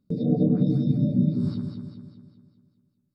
Alien Alarm
A simple but very strange noise that could be used for an alien ship alarm, or some strange machinery or whatever the heck you'd like.
strange, loud, alien, alarm